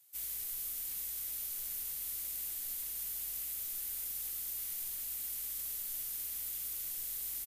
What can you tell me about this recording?
This is just static noise. Recorded from radio station web stream that has not started it's program yet, but the stream is up. Normalized to about -10 dB with audacity.